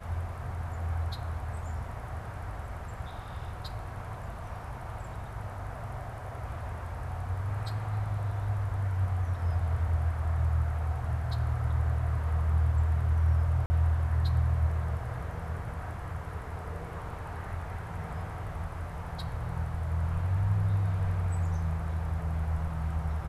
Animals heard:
Black-capped Chickadee, Red-winged Blackbird